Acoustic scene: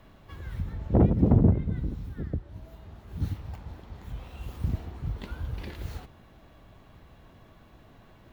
residential area